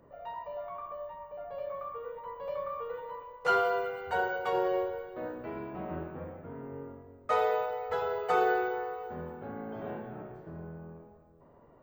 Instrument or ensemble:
solo piano